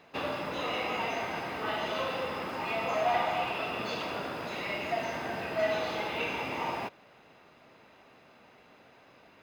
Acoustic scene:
subway station